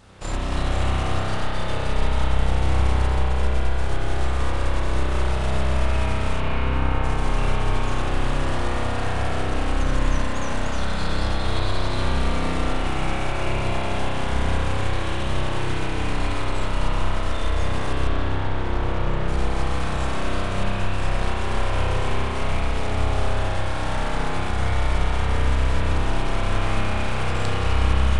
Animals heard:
American Robin, Black-and-white Warbler, Cedar Waxwing, Common Yellowthroat, Eastern Wood pewee, Tufted Titmouse